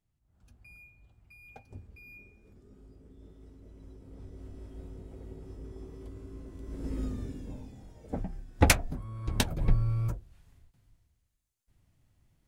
closing tailgate
sound of automatic minivan tailgate closing